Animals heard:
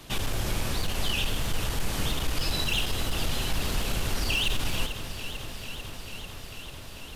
Indigo Bunting, Red-eyed Vireo